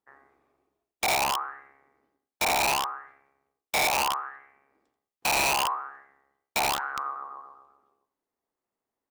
Bounce - Boing - Jump - Hit - Cartoon - Comedy - Jews - Jaw - Harp
5 normal bounces and 2 wobbly bounces in 1 sample!
I'd love to hear if you can use it!
Recorded with a Rode NTG3.
Jews, Bounce, Boing, Jaw, Variations, Hit, Comedy, Harp, Jump, Cartoon